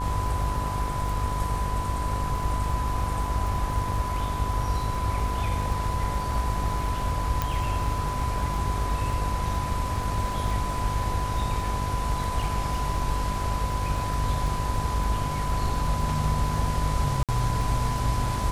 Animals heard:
Gray Catbird